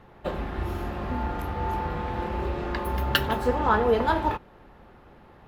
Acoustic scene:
restaurant